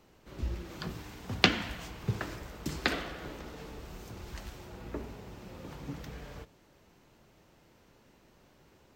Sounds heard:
footsteps